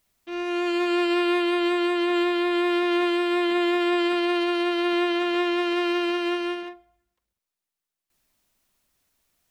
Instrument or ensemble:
viola